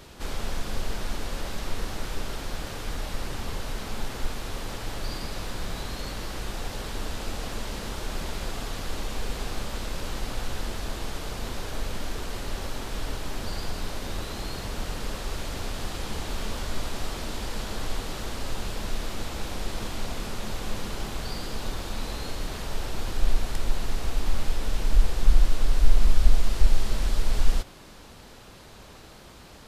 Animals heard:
Eastern Wood pewee